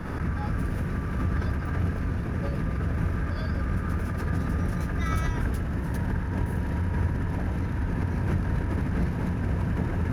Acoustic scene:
car